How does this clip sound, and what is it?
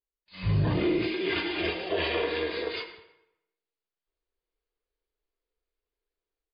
Monster Roar 11
monster roar scream villain horror
horror, monster, roar, scream, villain